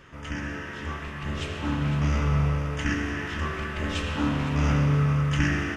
"Kings and desperate men". Part of my "Death be not proud" sample pack which uses words from the poem by John Donne to explore the boundaries between words, music, and rhythm. Read by Peter Yearsley of Librivox.
ambience, electro, electronic, music, poetry, processed, synth, voice